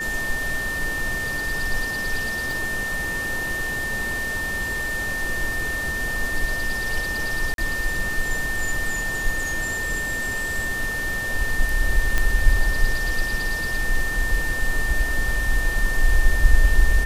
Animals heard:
Dark-eyed Junco, Golden-crowned Kinglet